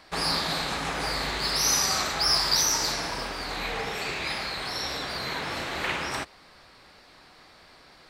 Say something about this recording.
20060413.swifts.traffic
swifts screeching on a background of streetnoise and traffic /chillidos de vencejos sobre un fondo de ruido de calle y trafico
traffic, ear-to-the-earth, swifts, field-recording, birds, city, streetnoise